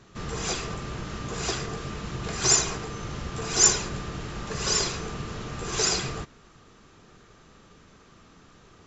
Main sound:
slide rail